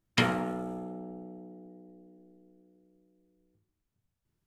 Tiny little piano bits of piano recordings